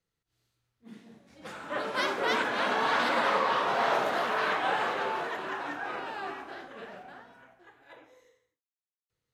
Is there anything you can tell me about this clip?
S Short Laughter - alt staggered2
These are canned crowd sounds, recorded for a theatrical production. These were recorded in quad, with the design to be played out of four speakers, one near each corner of the room. We made them with a small group of people, and recorded 20 layers or so of each reaction, moving the group around the room. There are some alternative arrangements of the layers, scooted around in time, to make some variation, which would help realism, if the sounds needed to be played back to back, like 3 rounds of applause in a row. These are the “staggered” files.
These were recorded in a medium size hall, with AKG C414’s for the front left and right channels, and Neumann KM184’s for the rear left and right channels.
adults, audience, auditorium, crowd, group, laugh, laughing, laughter